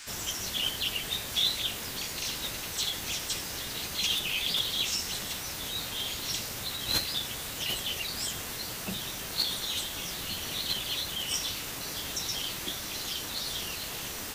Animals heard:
Mariqua Sunbird